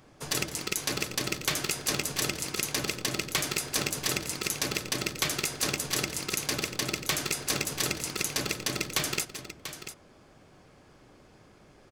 Mystericus Apparatus Loop
A constantly noisy mechanical contraption. Might be cool to be use this in a game, at least that's my dream here.
Made for an OpenGameArt friendly competition.
bang, bash, bashing, broken, constant, engine, glass, hydraulic, iron, loop, looping, mechanical, mechanism, metal, metallic, motor, object, oil, old, pump, retro, scratch, seamless, steam-engine, steampunk